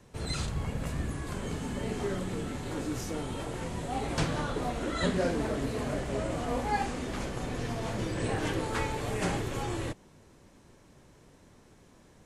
Recorded during a 12 hour work day. Walking over and buying a subway $5 foot long. Got the veggie... I mean the meatball...